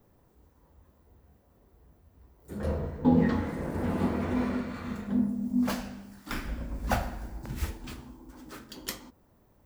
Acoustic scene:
elevator